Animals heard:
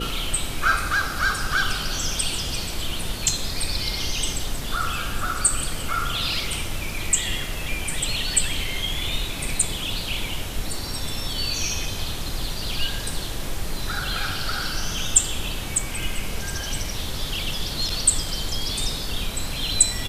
American Crow, Black-capped Chickadee, Black-throated Blue Warbler, Black-throated Green Warbler, Blue Jay, Eastern Wood pewee, Ovenbird, Red-eyed Vireo, Rose-breasted Grosbeak, Unknown Mammal, Wood Thrush